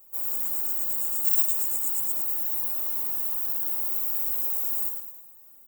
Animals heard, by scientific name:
Poecilimon chopardi